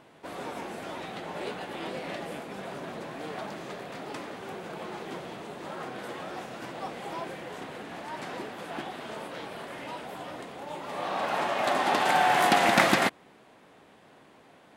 Cricket (Sport)
In the crowd, watching a 20/20 Cricket match between two Australian teams.
2020, cheering, Cricket, crowd, sport